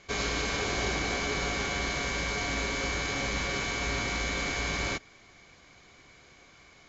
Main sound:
pump